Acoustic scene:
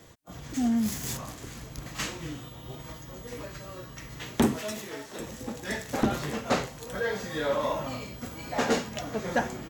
restaurant